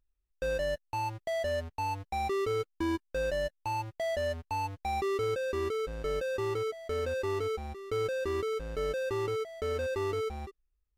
8bit Music for Game
A loopable chiptune bit I made for a game jam. I hope someone finds it useful!
8-bit, arcade, chip, chipsound, chiptune, gameboy, retro, video-game